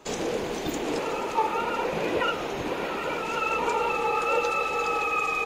Scary Rain
A calm rain, with scary winds.
calm, rain, scary, shower, winds